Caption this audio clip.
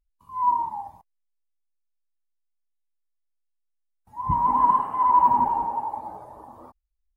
Owl hooting somewhere outside. Sorry if the recording isn't wonderful, just recorded on my phone